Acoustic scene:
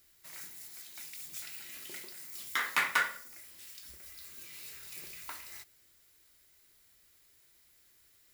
restroom